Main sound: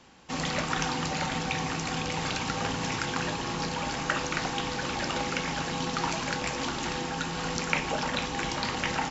pump